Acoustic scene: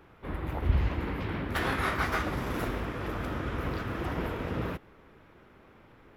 residential area